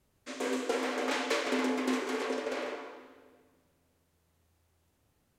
Kicking empty paint can 4
Exactly as described. Kicking an empty paint can.
mic, can, paint, stereo, kick, warehouse